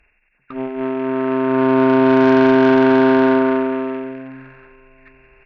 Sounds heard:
wind instrument and woodwind instrument, musical instrument, music